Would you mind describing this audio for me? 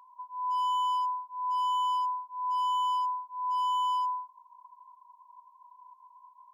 1000 Hz vs 1001 Hz
Just for fun, I put two tones on top of each other generated in Audacity. The first tone was 1000 Hz. The second tone was 1001 Hz. I put them on top of each other, and this was the result. The tones must be arguing with each other! (if I do 1000 Hz vs. 1000 Hz, the tone just gets louder) Interesting...